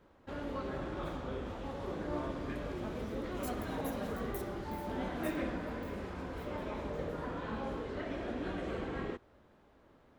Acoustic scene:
crowded indoor